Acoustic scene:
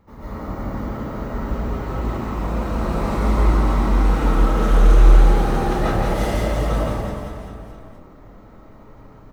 residential area